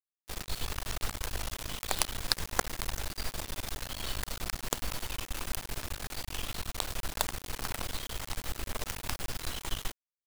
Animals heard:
Eastern Wood pewee, Red-eyed Vireo